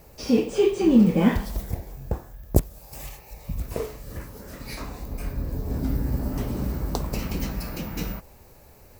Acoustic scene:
elevator